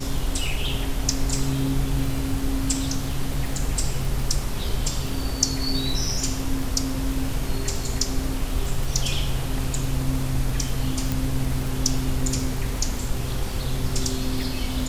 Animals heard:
Black-throated Green Warbler, Ovenbird, Red-eyed Vireo